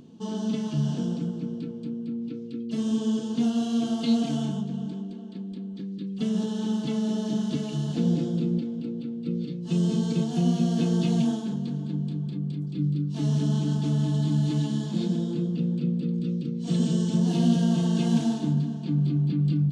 Vcoals used MXL 6036 => ART Studio v3 => computer
Guitar used Sennheiser => FP31 mixer => Tascam DR05.
Edited with Reaper (DAW)
I'm the vocalist and guitar player.
vocals, song, guitar